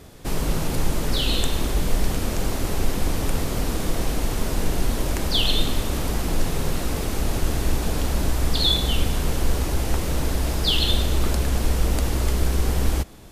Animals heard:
Blue-headed Vireo